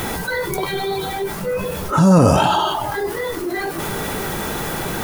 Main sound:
sigh